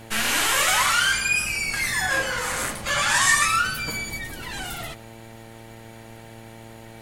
Squeaky Bathroom Door
This is the bathroom door from the EDD, it was so squeaky. Recorded with iPhone 8.
opening, squeaking, door, squeaky, squeak, creaky, open, close